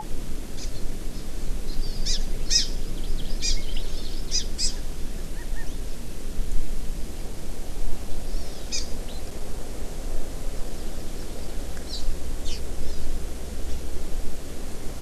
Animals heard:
Chinese Hwamei, Hawaii Amakihi